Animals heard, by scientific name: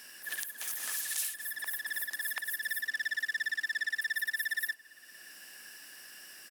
Oecanthus californicus